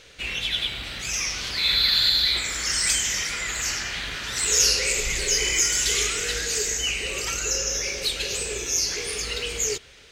Starlings leaving backyard
During the winter flocks of starlings are arriving each evening in town
to sleep on certain trees before setting of in the morning again. This
recording was done in early march with a Sony Hi-MD recorder in the PCM mode and an AT 822 microphone and Prefer preamp.
backyard, birds, birdsong, dawnchorus, field-recording, nature, roost, starling, starlings, town